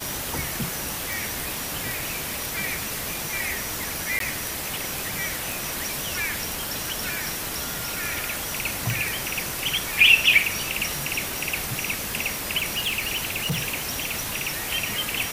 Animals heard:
White-bellied Go-away-bird, Yellow-breasted Apalis